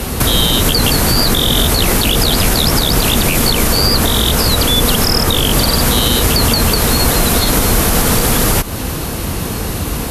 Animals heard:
Eurasian Skylark